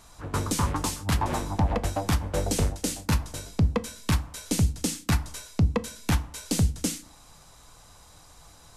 This is background music made by Gumpy!
You can use this in your YT-videos.
OUR CHANNEL: ProAnanas
PROGRAMS USED: Cubase.